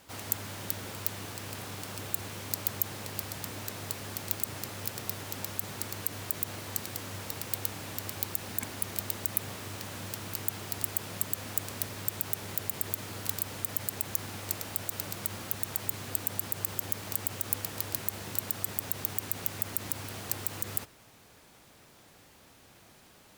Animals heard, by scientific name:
Canariola emarginata